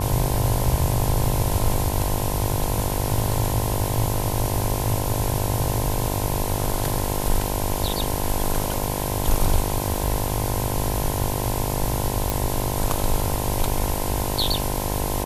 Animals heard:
Eurasian Skylark